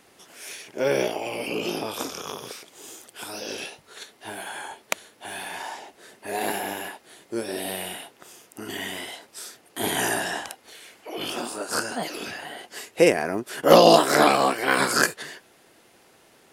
"Temp" zombie noises that made it into the film regardless. "Hey, Adam!"
dead-season, horror, monster, snarl, solo, undead, voice